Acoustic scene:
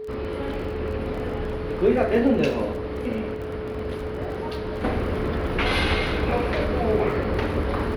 subway station